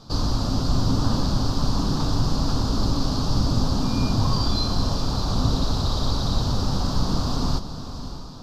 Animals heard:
Golden-crowned Kinglet, Hermit Thrush, Pine Warbler